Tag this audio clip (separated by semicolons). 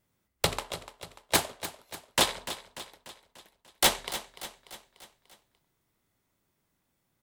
dropped; DVD; floor; ground; Shell